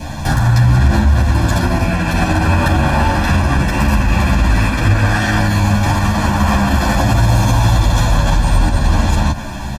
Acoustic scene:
street